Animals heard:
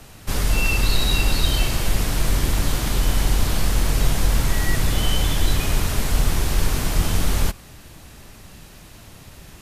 Dark-eyed Junco, Hermit Thrush